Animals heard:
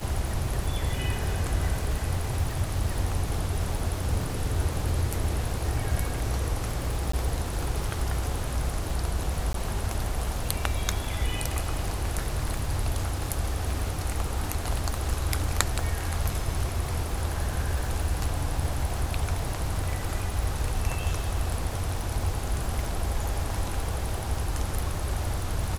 Wood Thrush, unidentified bird